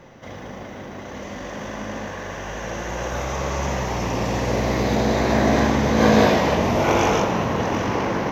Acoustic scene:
street